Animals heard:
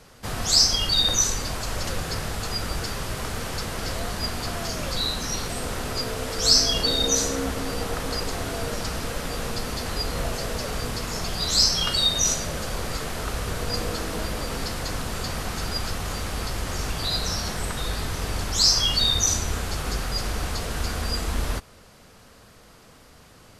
Orange-billed Nightingale-Thrush